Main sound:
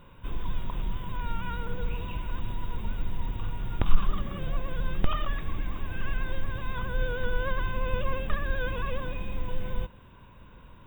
mosquito